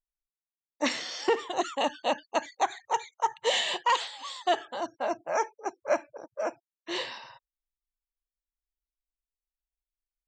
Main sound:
laughter